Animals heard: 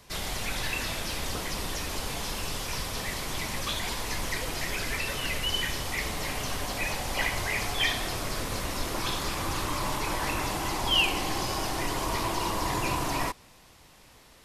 Waller's Starling